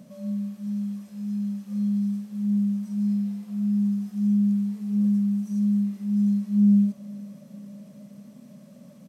hit and stroke of a Tibetan bell recorded in a basement